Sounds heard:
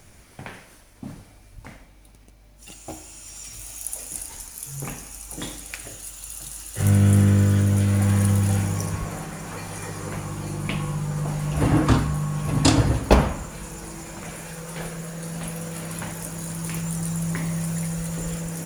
footsteps, microwave, running water, wardrobe drawer open close